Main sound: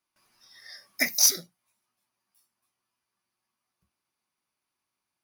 sneeze